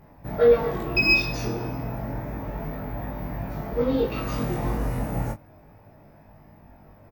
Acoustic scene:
elevator